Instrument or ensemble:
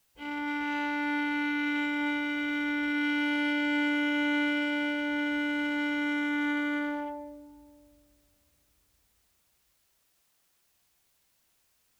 viola